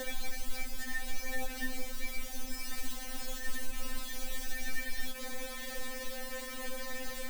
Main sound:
mosquito